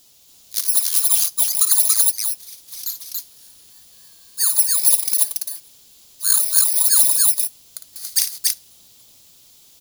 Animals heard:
Superb Starling